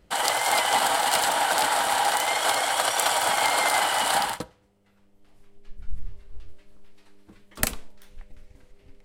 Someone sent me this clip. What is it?
This is the sound of me recording a Coffee Bean Grinder up close.
Recorded on a Tascam DR-40.